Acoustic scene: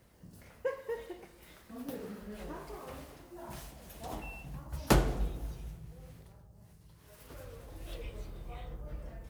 elevator